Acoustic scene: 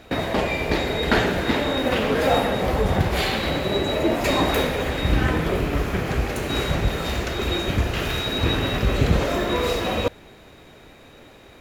subway station